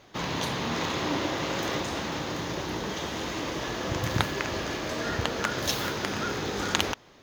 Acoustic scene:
residential area